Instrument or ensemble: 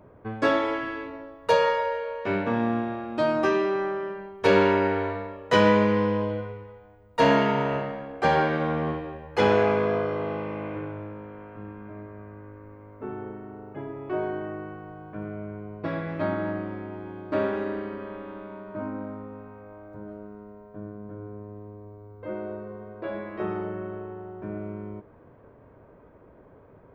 solo piano